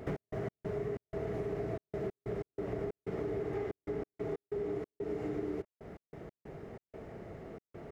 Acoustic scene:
subway